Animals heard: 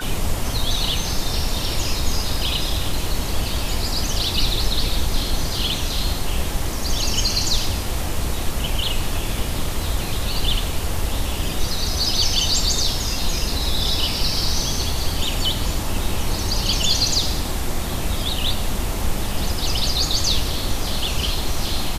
Black-throated Blue Warbler, Chestnut-sided Warbler, Indigo Bunting, Ovenbird, Red-eyed Vireo, Yellow-rumped Warbler